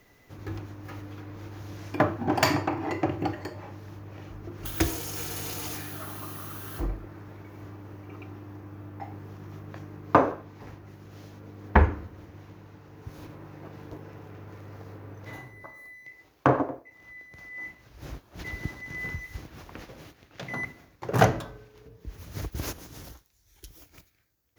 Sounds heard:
cutlery dishes, microwave, running water, wardrobe drawer open close